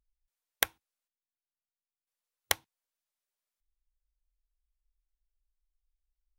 A desk light switch, being switched on and off.